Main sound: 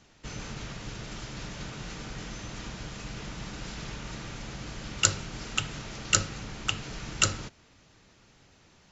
valve